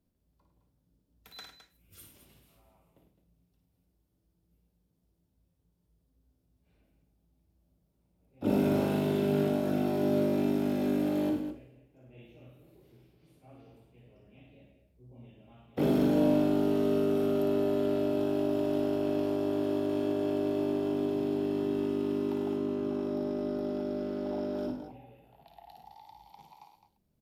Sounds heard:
coffee machine, running water